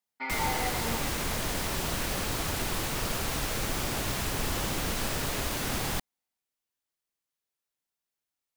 Baby dinosaur cry.
Several filters from Guitar Rig Pro and Samplitude 17 applied to a cat cry registered with my Audio Technica ATM33a.
growl, monster, baby, dinosaur